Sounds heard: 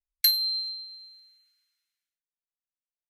bicycle bell, alarm, bicycle, vehicle, bell